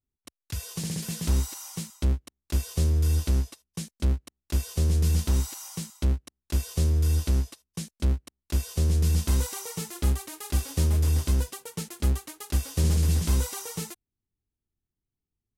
Little piece of music for crazy scene :)
Best regards!
electronic, loop, music, song